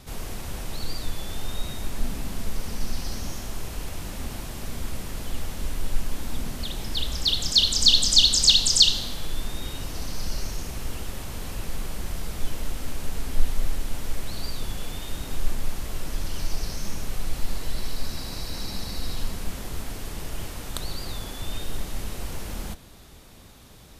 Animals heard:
Black-throated Blue Warbler, Eastern Wood pewee, Ovenbird, Pine Warbler